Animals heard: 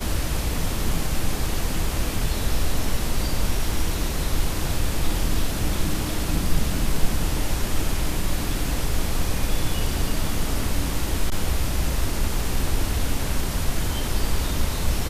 Hermit Thrush